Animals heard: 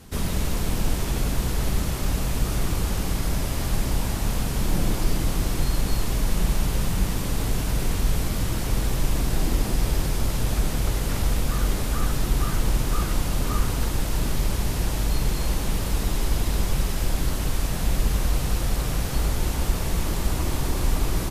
American Crow, Black-throated Green Warbler, Dark-eyed Junco